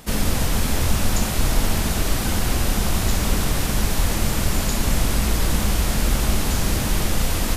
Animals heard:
Golden-crowned Kinglet